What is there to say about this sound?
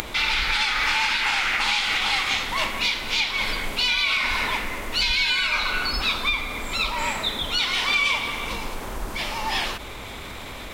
Foxes crying at night in Brockley
Recorded at night with external microphones using a Panasonic Lumix GH-2 camera,
out of the window from 2nd floor.
In this sound file I mixed two sound recordings, the chronologically second record I put first, the first record I put second using a little fade out on the latter.
Some night bird interacts.
General
Format : MPEG Audio
File size : 10.00 MiB
Duration : 4mn 22s
Writing library : LAME3.98r
Software : Lavf56.25.101
Audio
Format : MPEG Audio
Format version : Version 1
Format profile : Layer 3
Duration : 4mn 22s
Channel(s) : 2 channels
Compression mode : Lossy
Stream size : 9.99 MiB (100%)
Writing library : LAME3.98r
Encoding settings : -m s -V 4 -q 3 -lowpass 20.5
ambiance, ambience, ambient, atmo, atmos, atmosphere, background, background-sound, birds, city, cries, crying, dramatic, field-recording, foxes, general-noise, intense, loud, nature, night, soundscape, spring